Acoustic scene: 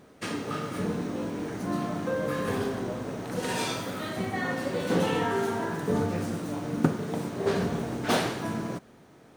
cafe